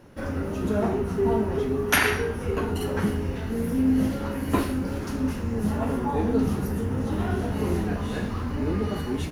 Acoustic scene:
restaurant